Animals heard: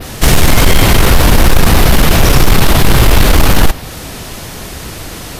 Blue Jay